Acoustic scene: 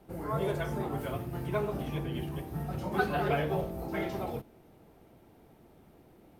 crowded indoor